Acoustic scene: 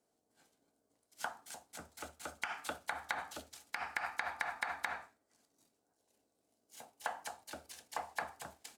kitchen